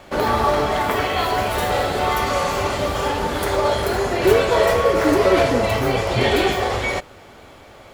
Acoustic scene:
crowded indoor